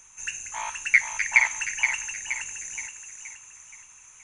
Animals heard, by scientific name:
Leptodactylus podicipinus, Pithecopus azureus, Scinax fuscovarius